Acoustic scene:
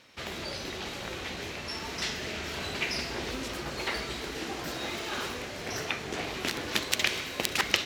subway station